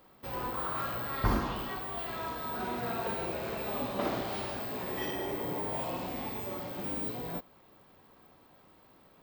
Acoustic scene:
cafe